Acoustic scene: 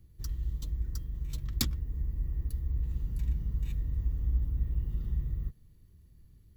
car